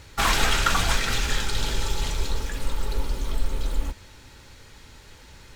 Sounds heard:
toilet flush, domestic sounds and home sounds